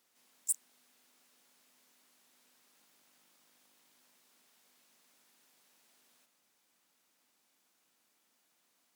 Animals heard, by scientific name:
Eupholidoptera schmidti